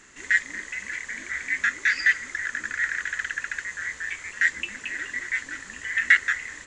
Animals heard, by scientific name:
Boana bischoffi, Dendropsophus minutus, Leptodactylus latrans, Sphaenorhynchus surdus